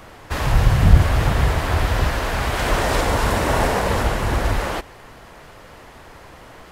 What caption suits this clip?
Seaside Mono
Raw recording of the seaside. Edited with Audacity.
Beach, Field-Recording, Sea, Waves, Water, Seaside, Ocean